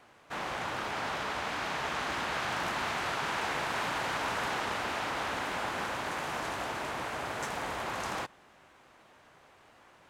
windy pine forest (strong)
A windy day in a small pine forest where you hear the gales swaying the trees. Recorded with a Tascam DR100 MK3 with primo omni microphones.
field-recording, forest, gale, gust, omni, stereo, trees, wind, windy